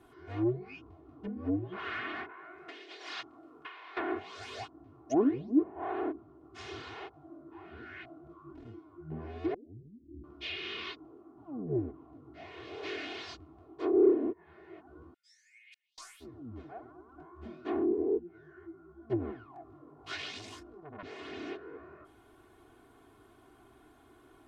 Space swirls
Disquieting, swirly sounds from a far-off galaxy. Sample originally generated using a Clavia Nord Modular and then processed with software.